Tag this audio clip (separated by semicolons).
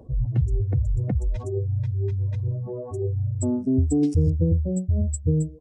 122-bpm; beat; drum; drum-loop; improvised; loop; percussion; rhythm; rhytmic